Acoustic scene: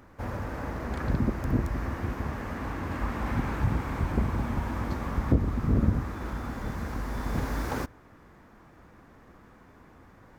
street